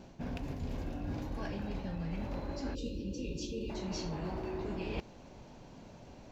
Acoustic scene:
bus